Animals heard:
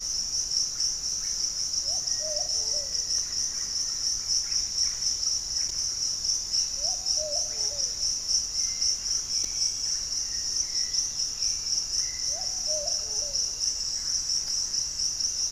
Black-faced Antthrush, Dusky-capped Greenlet, Hauxwell's Thrush, Russet-backed Oropendola